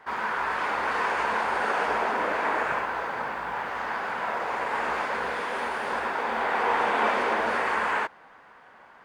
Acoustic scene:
street